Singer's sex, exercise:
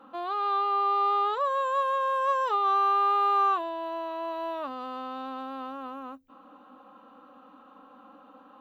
female, arpeggios